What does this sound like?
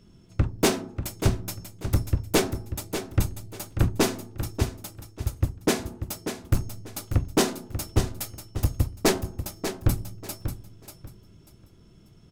Drum3WAV
drum, drumming, music